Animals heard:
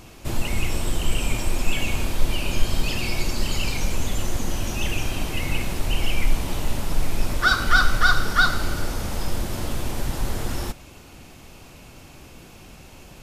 American Crow, American Robin, Black-and-white Warbler, Chestnut-sided Warbler, Hairy Woodpecker